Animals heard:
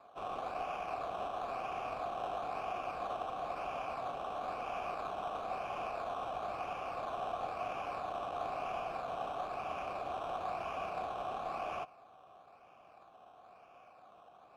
Black-throated Blue Warbler, Pine Warbler